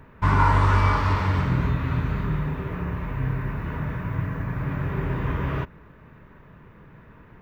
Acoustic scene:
street